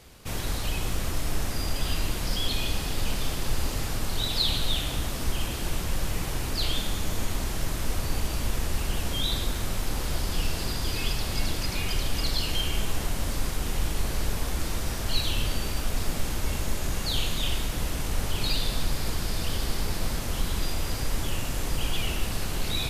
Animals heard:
Black-throated Green Warbler, Blue-headed Vireo, Ovenbird, Red-breasted Nuthatch, Red-eyed Vireo